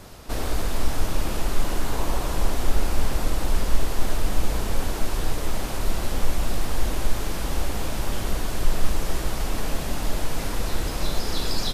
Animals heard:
Ovenbird